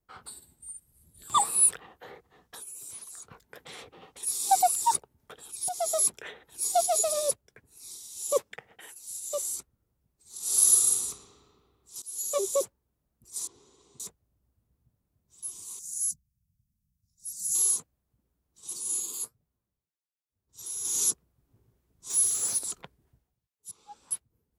My dog Loba (mix of yorkshire and schnauzer). Recorded in Protools + Roland Quad Capture + AKG CK93 mic